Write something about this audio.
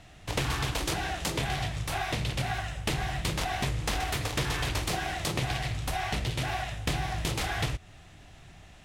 Taiko Body Vocal Beat 120BPM Loop Action Mood Cinematic
Body, Cinematic, Loop, Movie, Mood, Folk, Film, Drums, Beat, Kick, 120BPM, Vocal, Drum, Ethno, Action, Bass, Taiko